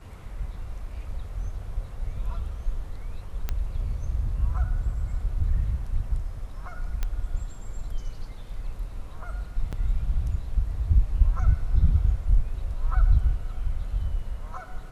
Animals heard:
Black-capped Chickadee, Canada Goose, Mallard, Northern Cardinal, Red-bellied Woodpecker, Red-winged Blackbird